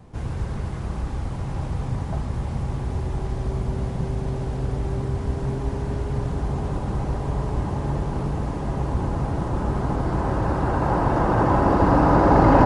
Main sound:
car